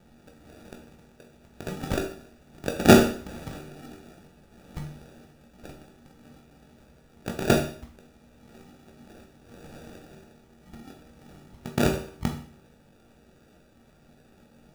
Water, Drinking, Swallow